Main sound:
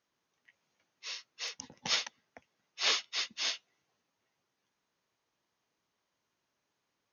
sniff